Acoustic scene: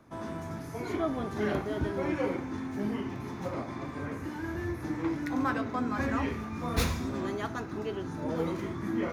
cafe